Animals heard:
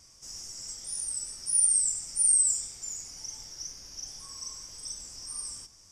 Screaming Piha